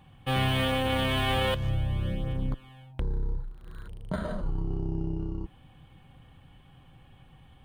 Alien Alarm: 110 BPM C2 note, strange sounding alarm. Absynth 5 sampled into Ableton, compression using PSP Compressor2 and PSP Warmer. Random presets, and very little other effects used, mostly so this sample can be re-sampled. Crazy sounds.
processed, glitch, 110, hardcore, rave, noise, electronic, dark, synth, sound, bounce, bpm, resonance, trance, acid, sci-fi, effect, dance, electro, pad, techno, glitch-hop, club, synthesizer, porn-core, atmospheric, house